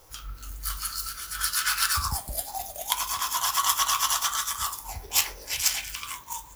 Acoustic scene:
restroom